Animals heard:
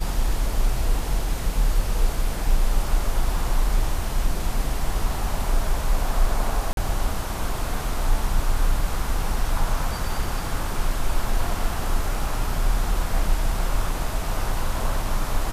Black-throated Green Warbler